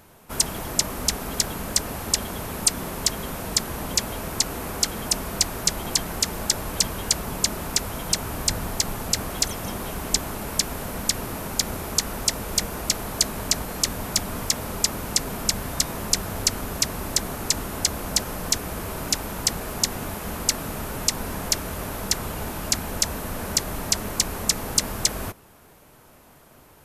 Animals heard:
White-crowned Sparrow, unidentified bird